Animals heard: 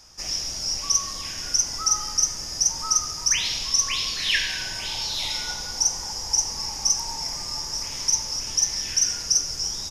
Black-faced Antthrush, Gray Antbird, Screaming Piha, Yellow-margined Flycatcher